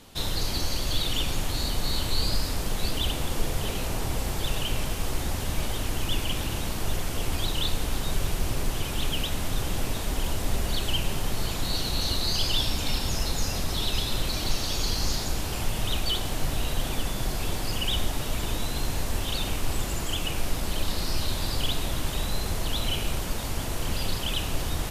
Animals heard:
Black-capped Chickadee, Black-throated Blue Warbler, Chestnut-sided Warbler, Common Yellowthroat, Eastern Wood pewee, Indigo Bunting, Red-eyed Vireo